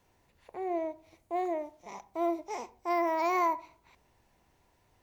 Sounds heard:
speech, human voice